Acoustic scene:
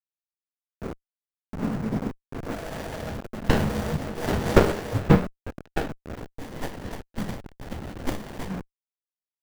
restroom